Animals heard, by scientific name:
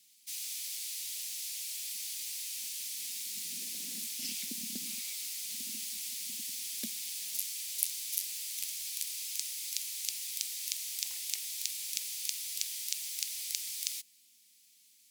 Poecilimon elegans